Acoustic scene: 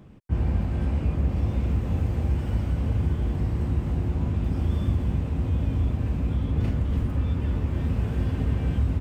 bus